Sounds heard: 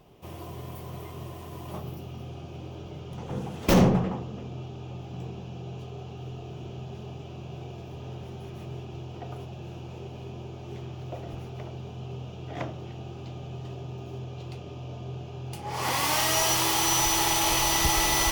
door open close, running water